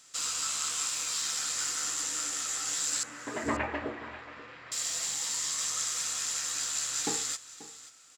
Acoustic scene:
restroom